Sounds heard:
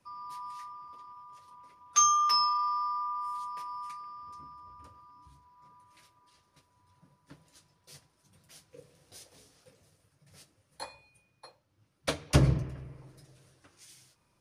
bell ringing, door open close, footsteps